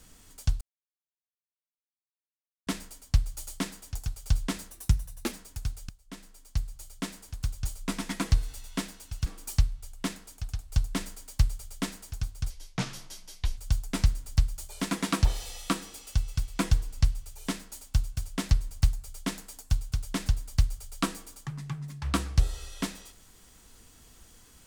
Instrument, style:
drum kit, rock